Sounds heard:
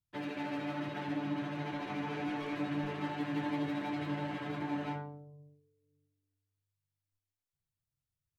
bowed string instrument, musical instrument, music